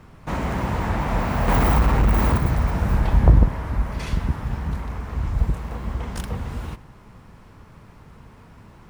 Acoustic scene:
street